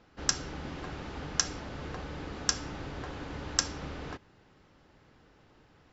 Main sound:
valve